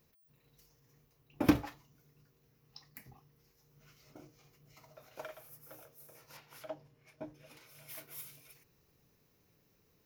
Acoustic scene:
kitchen